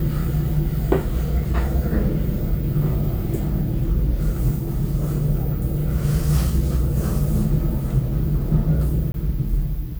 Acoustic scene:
elevator